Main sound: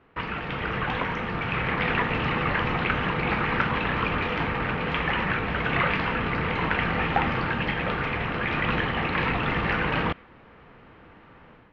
pump